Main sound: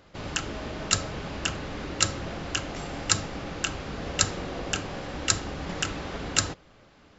valve